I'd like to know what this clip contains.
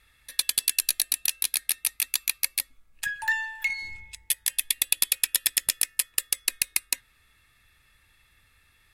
small MusicBox
Recorded Zoom H4n
antique, musicbox, tune, toy, mechanism